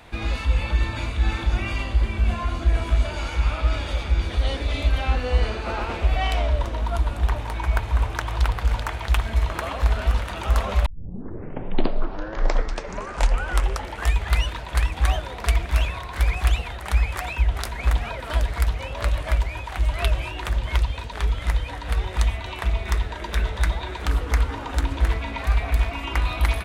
Cueca interpretada por Los Tres.